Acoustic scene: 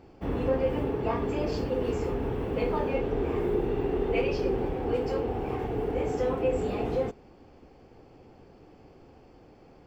subway